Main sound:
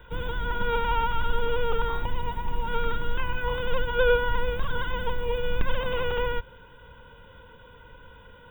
mosquito